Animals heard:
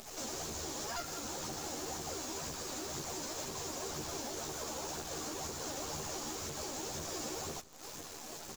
Canada Goose